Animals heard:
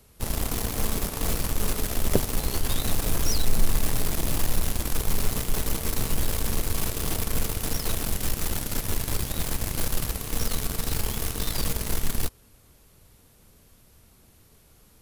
Hawaii Amakihi, Warbling White-eye